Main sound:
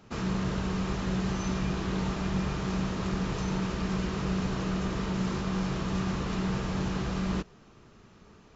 pump